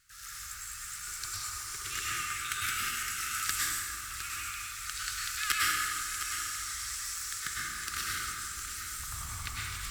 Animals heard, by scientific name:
Poecilimon affinis